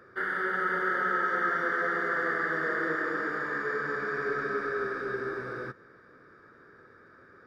RAPHEL Gabriel 2017 2018 BONUS LaMortDeCthulhu
I recorded a grunt on which I set the Paul Stretch effect.
Typologie de Schaeffer :
V (Continu varié)
Masse : Son seul complexe
Timbre Harmonique : Terne
Grain : Lisse
Dynamique : la note monte crescendo
Profil mélodique : variation glissante
Profil de masse : site
agony, breathing, crying, cthulhu, dying, monster, underwater